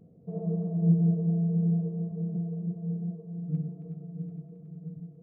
Samurai Jugular - 06
A samurai at your jugular! Weird sound effects I made that you can have, too.